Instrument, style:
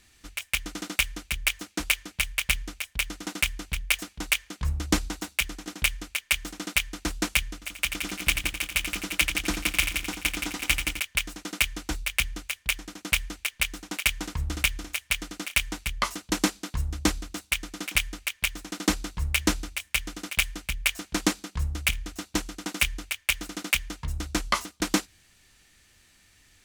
drum kit, neworleans